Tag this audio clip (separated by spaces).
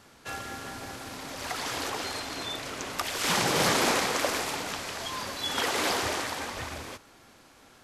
buoy horn ocean remix seagulls waves